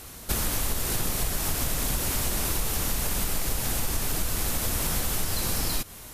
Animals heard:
Black-throated Blue Warbler